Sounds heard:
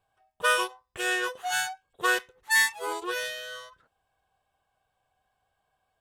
harmonica, musical instrument, music